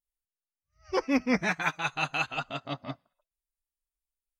Laughing Kazu Remastered & no hiss
[2022-11-13].
If you enjoyed the sound, please STAR, COMMENT, SPREAD THE WORD!🗣 It really helps!
More content Otw!
if one of my sounds helped your project, a comment means a lot 💙
Halloween, Game, Laughing, Movie, Anime, Film